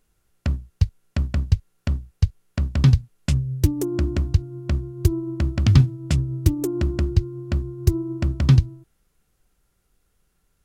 first track made with renoise sequencing hardware. drums are from yamaha rx11v. fun lil jam
303, acid, bells, braindance, dance, electro, electronic, fun, happy, hardware, jam, jump, loop, magical, mc505, oldschool, rave, renoise, rephlex, rx11, spiderlips, synth, techno, upbeat, wisp, x0xb0x